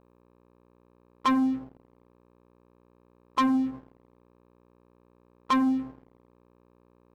A short marimba loop i created a while ago!
It was part of my intern but this sample didnt make it through the final!
But i think it still can be use full in many ways!
Its the logic in stock Marimba of the EXS24 wich i really love